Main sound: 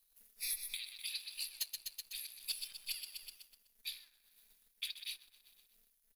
throat clearing